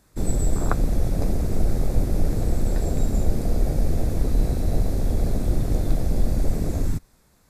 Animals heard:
Black-and-white Warbler, Golden-crowned Kinglet, White-throated Sparrow